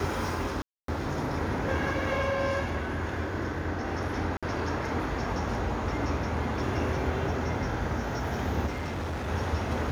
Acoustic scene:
street